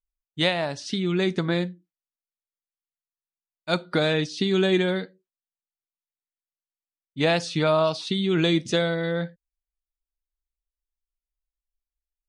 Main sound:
speech